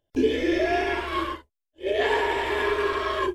monster shriek
Sounds like a certain stock monster sound
monster, shriek, squeal, scary, pig